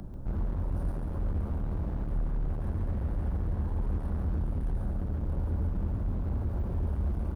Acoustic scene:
car